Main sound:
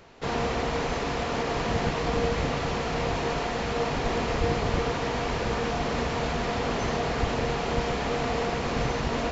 fan